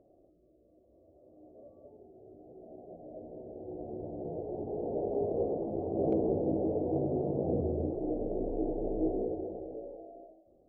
scifi starship
A sound created by processing random noises I recorded with a microphone. For me it sounds like a flying-by spaceship.
alien, ambient, engine, flyby, sci-fi, spaceship, starship